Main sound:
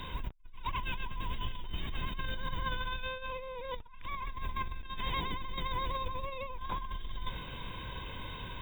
mosquito